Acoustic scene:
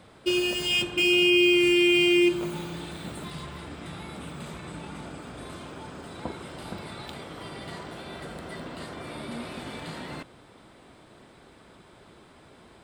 street